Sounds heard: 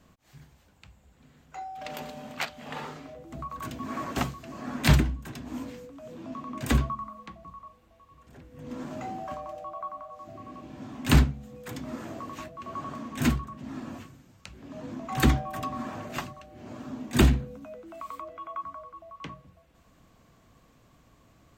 bell ringing, phone ringing, wardrobe drawer open close